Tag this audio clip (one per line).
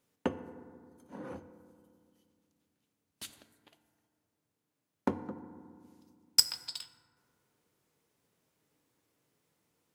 bottle
jar
cap